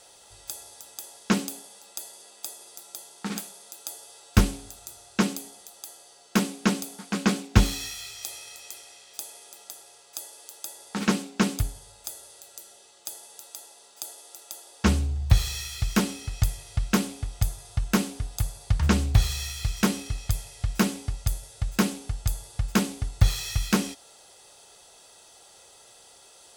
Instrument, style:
drum kit, jazz